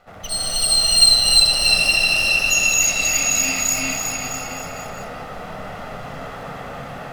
20200303 birds of spring
There is some cultural noise in the background, but the bird song is clear enough. This little fellow is a singing bird on a wire, looking for a mate on the morning of March 3, 2020 in Dartmouth, Nova Scotia.
Scotia, bird, spring, chirping, Nova